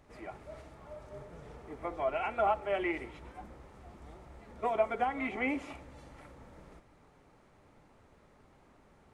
10-06-06 Duesseldorf Tonhallenufer Fischmarkt Marktschreier
A pitchman trying to sell meat to visitors at a local fish market in Düsseldorf, Germany.
Recording Equipment: Fame HR-2
market, urban, voice, field-recording, city